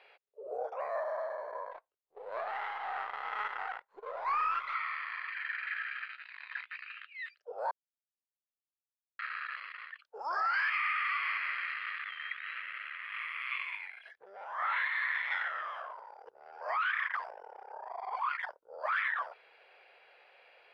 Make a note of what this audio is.
Monster Screaching
An odd noise that I can make by inhaling air and tightening my throat. Sounds like a monster howl.